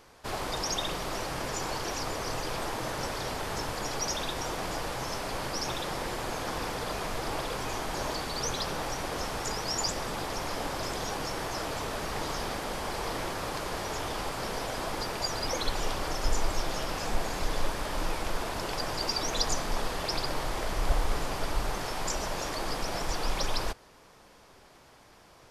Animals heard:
Cabanis's Wren